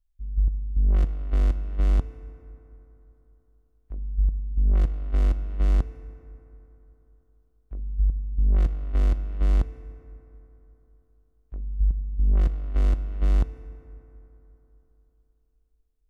aisha 09 24 10 126bpm bass bursts A
This is a synthesized bass loop I made using Ableton Live.